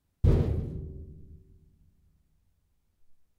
Tom made of metal scraps.